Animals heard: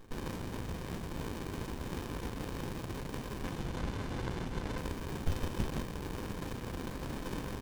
Common Bulbul